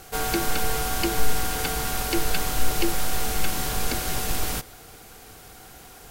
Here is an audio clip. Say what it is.
Old wall clock
Old English wall clock beats 5 o'clock with brass hammers on steel strings